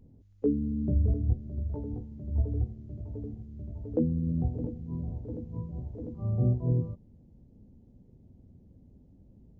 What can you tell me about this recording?
s lounge wah organ 1
A lot of trying to make some loungeish sounds on my Casio synth. Maybe some fragments of this thing will be useful for you?